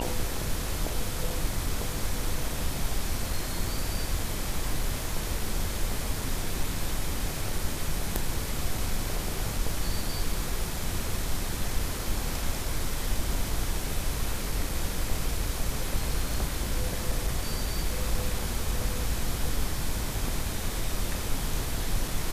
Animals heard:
Black-throated Green Warbler